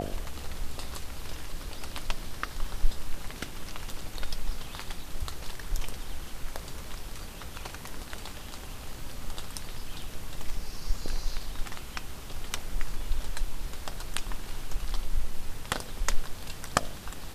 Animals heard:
Chestnut-sided Warbler